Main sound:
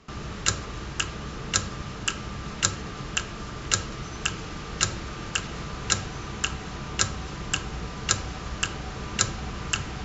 valve